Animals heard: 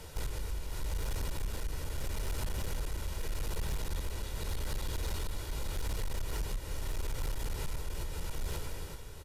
Ovenbird